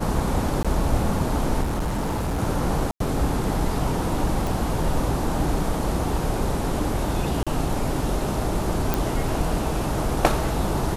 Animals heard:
Red-winged Blackbird